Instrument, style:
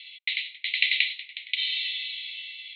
drum kit, soul